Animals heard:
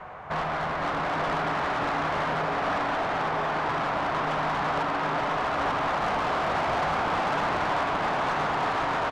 Common Grackle